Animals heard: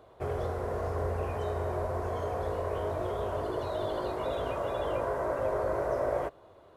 Gray Catbird, Veery